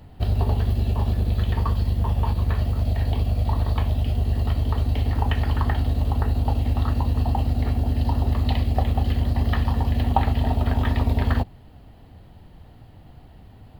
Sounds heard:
coffee machine